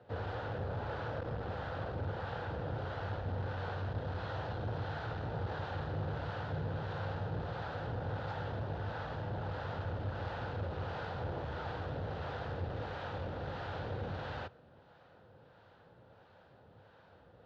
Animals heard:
Ovenbird, Red-winged Blackbird